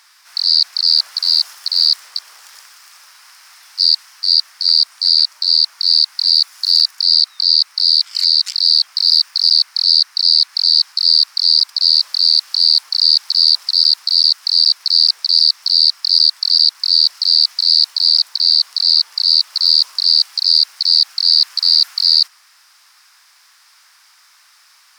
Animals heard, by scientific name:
Eumodicogryllus bordigalensis